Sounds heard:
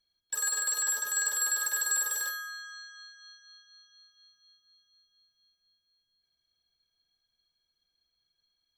telephone, alarm